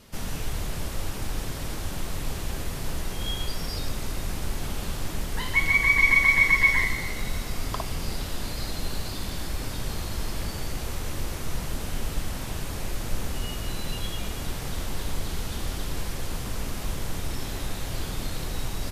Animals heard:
Hermit Thrush, Ovenbird, Pileated Woodpecker, Winter Wren